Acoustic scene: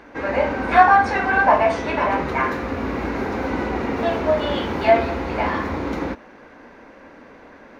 subway